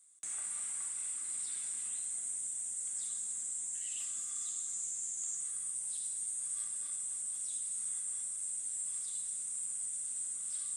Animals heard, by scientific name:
Platypleura kaempferi